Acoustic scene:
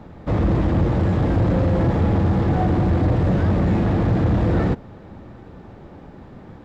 park